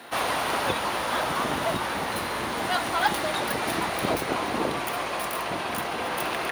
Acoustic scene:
street